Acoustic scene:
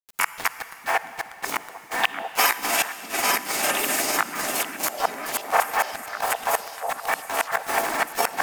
kitchen